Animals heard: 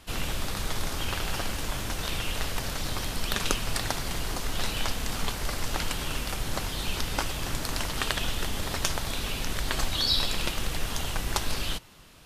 Ovenbird, Red-eyed Vireo